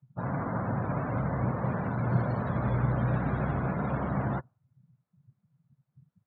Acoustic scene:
street